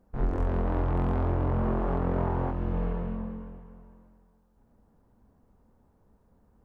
inception-stab-l
I just took the left channel and normalised it.
coursera, inception, mooc, wham